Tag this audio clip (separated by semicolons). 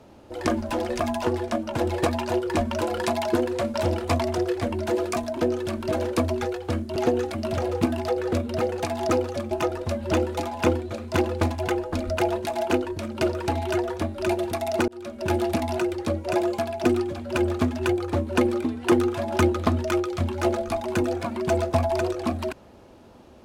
angklung; ciptagelar; field-recording; harvest; jawa-barat; rural; sunda